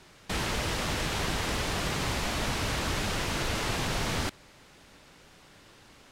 Moog Minimoog Pink Noise
Just plain noise. Use this to modulate analog gear or similar.
minimoog, moog, noise, pink